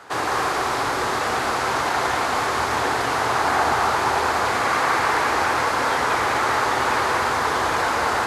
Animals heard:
Northern Cardinal